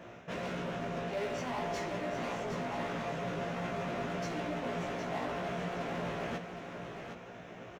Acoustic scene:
subway